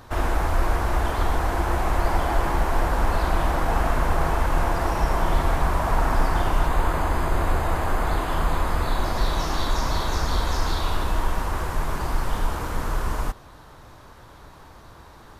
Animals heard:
Ovenbird, Red-eyed Vireo